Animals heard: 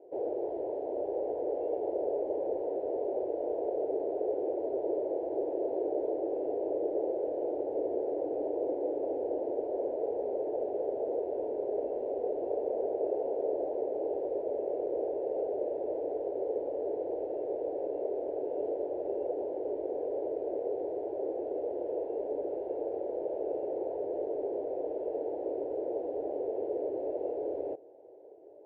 Red-breasted Nuthatch